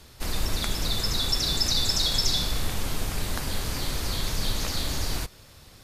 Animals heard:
Ovenbird